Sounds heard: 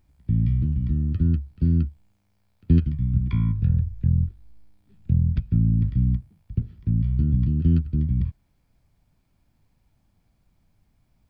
bass guitar, guitar, plucked string instrument, musical instrument, music